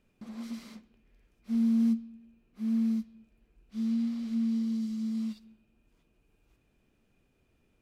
Blowing in water Bottle Manipulation
Blowing into the top of a plastic water bottle. This is the manipulated file.